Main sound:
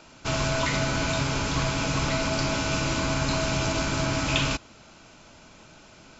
pump